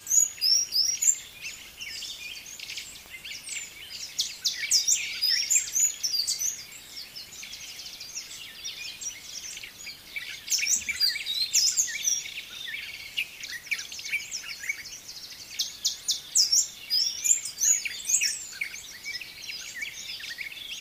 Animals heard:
Amethyst Sunbird